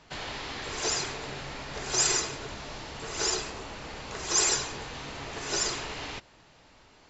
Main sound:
slide rail